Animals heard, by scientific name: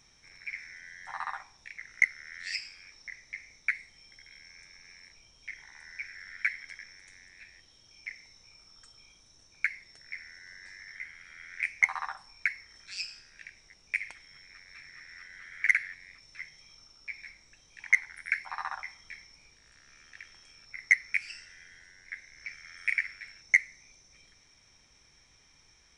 Dendropsophus minutus, Phyllomedusa sauvagii, Pithecopus azureus